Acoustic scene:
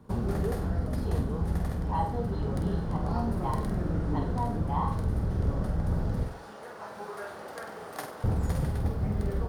bus